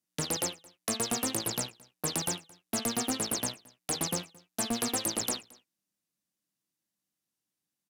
Volca Bass "Vacation Patch #1"
A patch made on the Korg Volca Bass while I was on vacation in Cuba.